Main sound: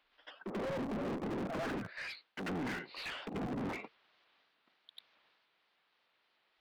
cough